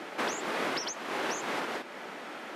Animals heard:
White-crowned Sparrow